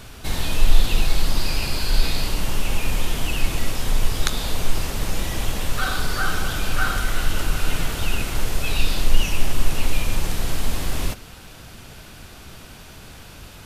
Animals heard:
American Crow, American Robin, Pine Warbler, Red-eyed Vireo, Red-winged Blackbird, Wood Thrush